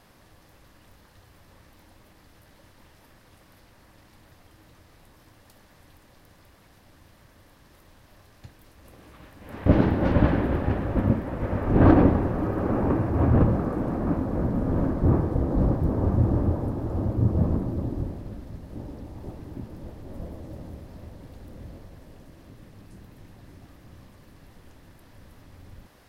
Thunderstorm 1 7-Jun-2016
Tuesday 7-Jun-2016, massive thunderstorms swept through the United Kingdom.
It is rare to get a thunderstorm that is so close and so violent.
I made this recording with my Zoom H1.
At the start, you can hear me walking away from the recorder on a wooden floor.
thunder, wood-floor, lightning, thunder-storm, storm, rain, thuunderstorm, walk, walking, step